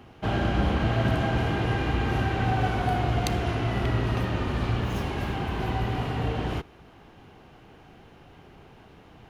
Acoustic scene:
subway station